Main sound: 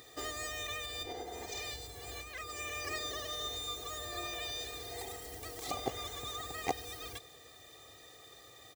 mosquito